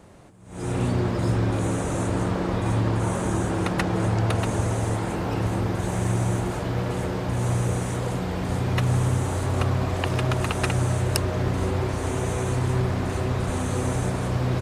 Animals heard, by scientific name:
Atrapsalta corticina